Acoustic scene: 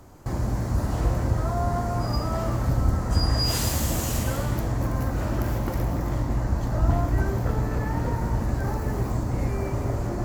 street